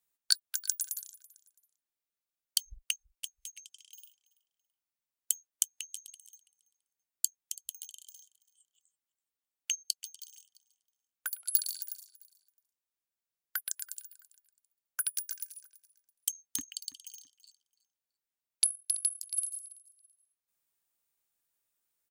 Bouncing Shell Casings (Various Sizes)
Shell casings being dropped onto a tiled floor. I got some shell casings from a local shooting range and recorded the sound of various sized casings bouncing on a tiled floor. I used a USB condenser mic (Samson CO1U Pro) with Audacity. The section of floor I dropped the shells onto was surrounded by acoustic panels to dampen the echos. A couple times the casing bounced into the mic stand, but I've left them in because they're still useful. There was some background noise caused by my computer which I removed with Audacity.
bullet, 9mm, casing, dropped, gun, shell, game, 357, bouncing, magnum, rifle, bounce, 762